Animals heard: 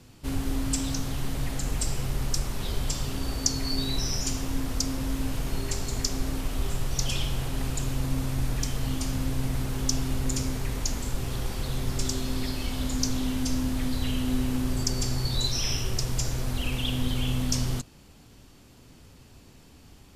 Black-throated Green Warbler, Ovenbird, Red-eyed Vireo